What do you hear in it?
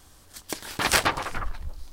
Page from a book being turned
book, page, paper, turn